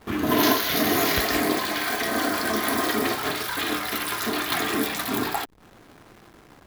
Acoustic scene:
restroom